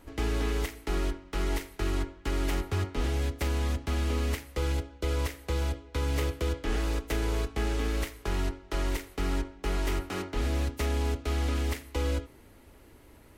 Teaser Background Music
Genre: Synth, Future Bass?
I did compose this on a game project and not accepted because it's not fitting to the game itself as I expected. Regarding to my composition, this should be a short and first version, I'm still thinking to change/improve the melody in the future.
anime, background, future-bass, game, melody, music, synth, teaser, video